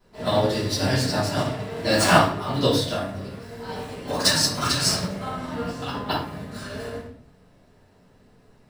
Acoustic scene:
cafe